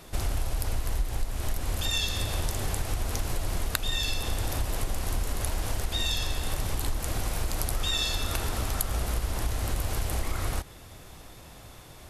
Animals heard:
American Crow, Blue Jay, Red-bellied Woodpecker